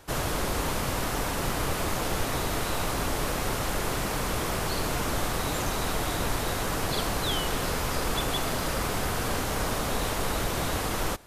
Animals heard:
Dusky Flycatcher, Fox Sparrow, Mountain Chickadee